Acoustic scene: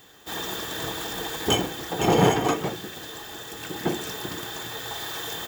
kitchen